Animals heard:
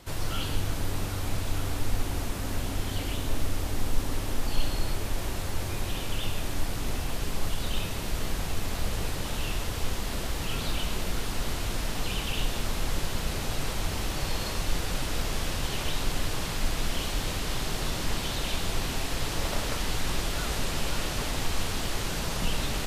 American Crow, Eastern Wood pewee